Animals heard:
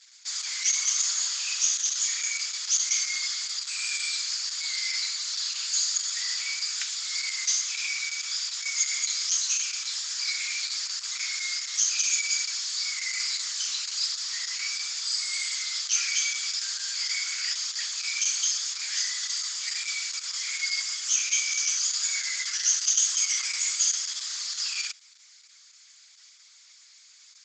Hauxwell's Thrush, Little Tinamou, Spix's Guan, unidentified bird